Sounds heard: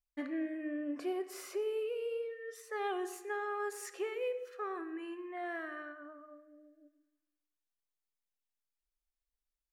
female singing, human voice, singing